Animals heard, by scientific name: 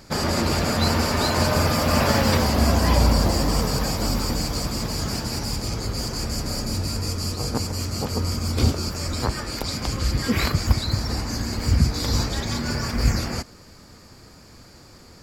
Cicada orni